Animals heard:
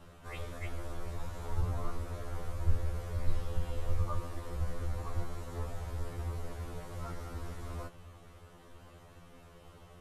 Canada Goose, Northern Cardinal